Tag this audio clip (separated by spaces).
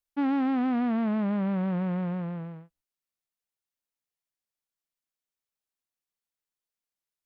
sci-fi hypno-turn-you-into-zombie